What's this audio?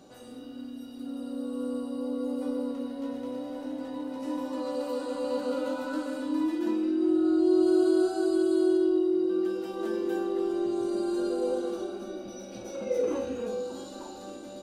Vocalists in electroacoustic music
This is a recording made in a rehearsal session for an electroacoustic orchestra. The humming of female vocalists is processed to produce an ambient creepy effect.
baglama, creepy, electro-acoustic, geo-ip, humming, vocal